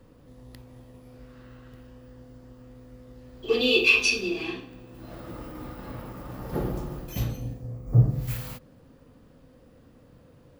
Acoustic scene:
elevator